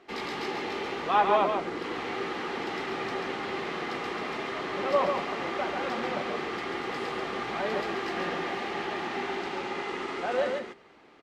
TRATADA190127 0775 tunel da ipiranga enchendo
Stadium Field Recording
Field, Recording, Stadium